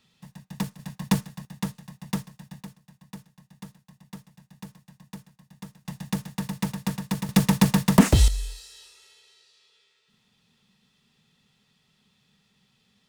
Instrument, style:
drum kit, jazz